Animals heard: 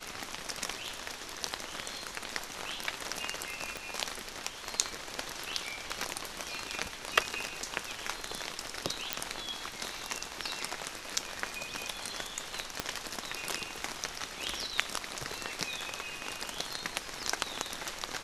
Apapane, Iiwi, Warbling White-eye